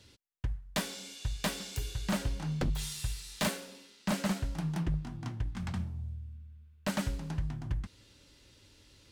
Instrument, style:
drum kit, rock